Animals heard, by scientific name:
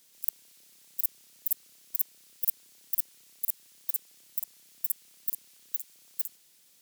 Thyreonotus corsicus